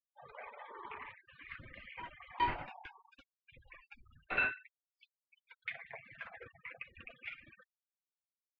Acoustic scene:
kitchen